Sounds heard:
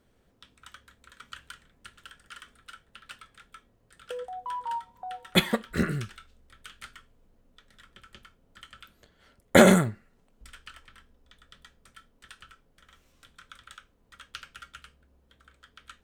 keyboard typing, phone ringing